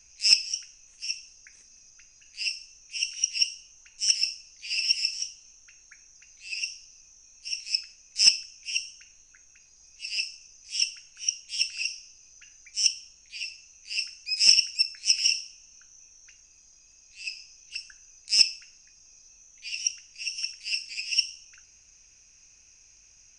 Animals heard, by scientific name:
Dendropsophus minutus, Leptodactylus podicipinus